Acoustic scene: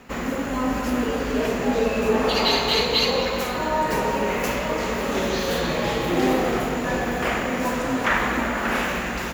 subway station